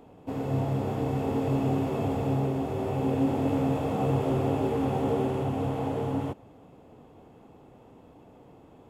Ghost Transition
A group of hums, they pass by. Letting you to live... For now! Own voice recording, change speed and Granular Scatter Processor.
Recorded with a Zoom H2. Edited with Audacity.
Plaintext:
HTML:
creepy, feedback, rpg, role-playing-game, ghosts, video-game, scary, sci-fi, game-design, game-sound, adventure, action, dark, fantasy, horror, transition, voices